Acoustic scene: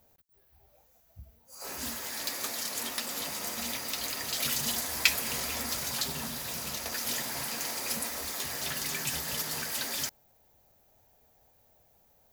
restroom